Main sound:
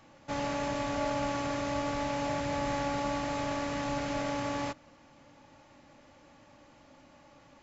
fan